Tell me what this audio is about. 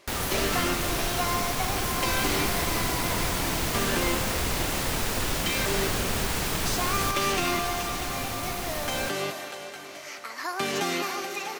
Dubstep Loop 1 (brand new day)
Melody, Bass, Dubstep